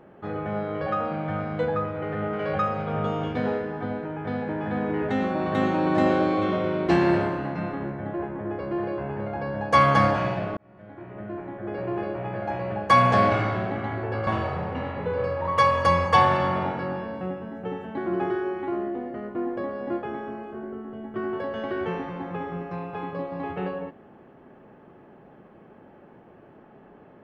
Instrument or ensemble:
solo piano